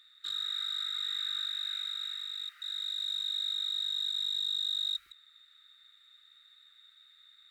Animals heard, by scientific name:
Oecanthus dulcisonans